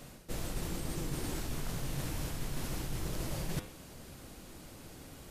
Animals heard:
Blackburnian Warbler